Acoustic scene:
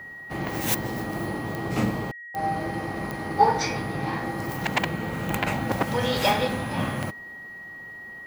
elevator